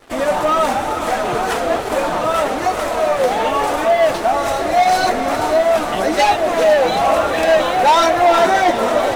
Protests on the streets of Kerala, India in January 2019